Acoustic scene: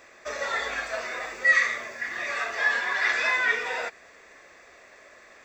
crowded indoor